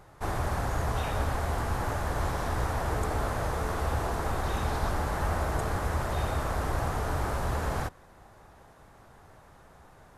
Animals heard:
American Robin